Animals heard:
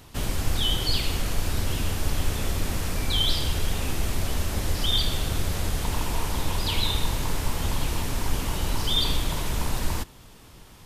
Blue-headed Vireo, Yellow-bellied Sapsucker